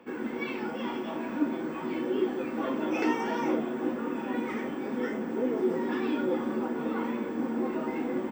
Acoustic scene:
park